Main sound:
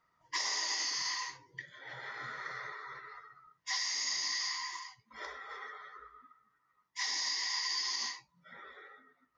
sigh